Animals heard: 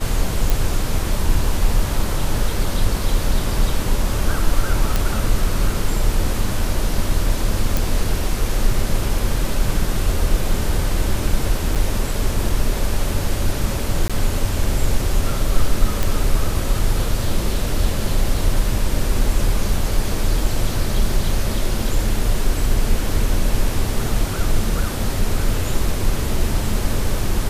American Crow, Black-and-white Warbler, Ovenbird